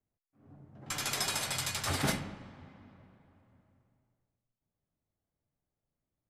Prison Cell Door sound effect
Prison doors closing
background-noise, jail, prison